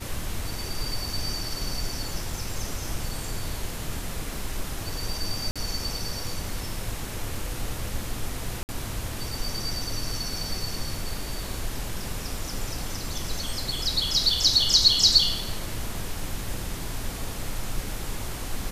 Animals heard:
Black-throated Green Warbler, Blackburnian Warbler, Dark-eyed Junco, Ovenbird